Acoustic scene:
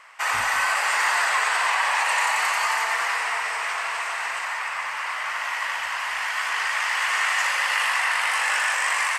street